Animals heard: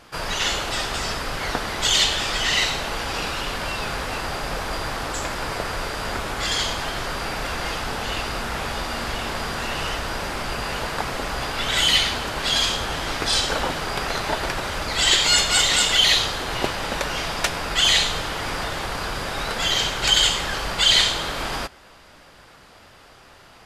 Crimson-fronted Parakeet, Rufous-capped Warbler